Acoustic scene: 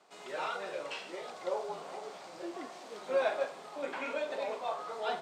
restaurant